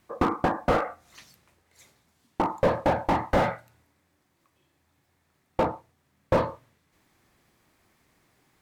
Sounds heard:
knock, door, domestic sounds and home sounds